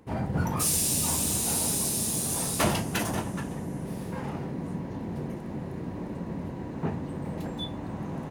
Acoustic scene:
bus